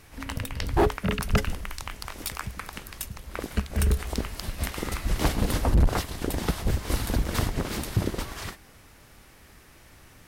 sonicpostcards-SGFR-gabin,elouan
sonicpostcards produced by the students of Saint-Guinoux